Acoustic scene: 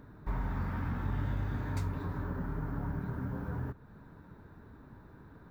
street